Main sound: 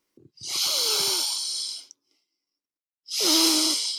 sigh